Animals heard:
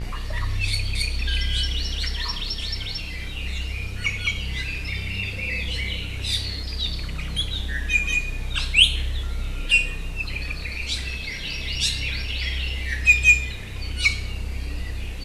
Hawaii Amakihi, Iiwi, Red-billed Leiothrix